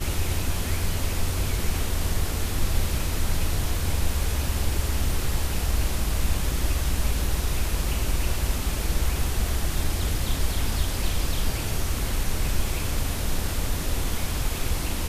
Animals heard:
Great Crested Flycatcher, Ovenbird